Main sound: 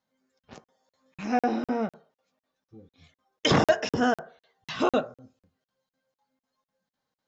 cough